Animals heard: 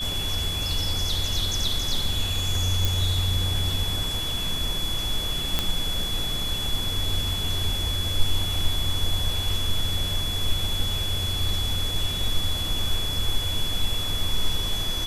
Black-throated Green Warbler, Ovenbird, Red-eyed Vireo